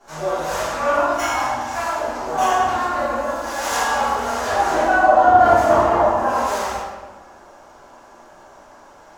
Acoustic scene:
crowded indoor